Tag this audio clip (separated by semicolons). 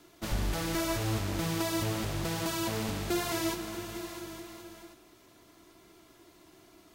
LMMS; trance